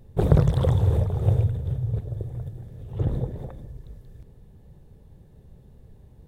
Snippet of underwater sequence recorded with laptop and USB microphone in the Atlantic Ocean with a balloon over the microphone.